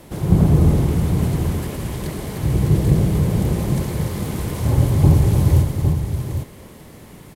Lightning hitting a tree from about 200 meters away. Recorded with a Zoom H2n in front of an open window.
rain, Thunder, weather